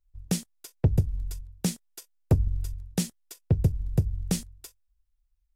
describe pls
fairly deep and dry downtempo or hip-hop Drum loop created by me, Number at end indicates tempo
beat, downtempo, drum, drumloop, hip-hop, loop